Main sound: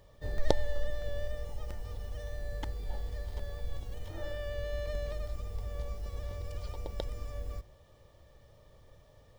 mosquito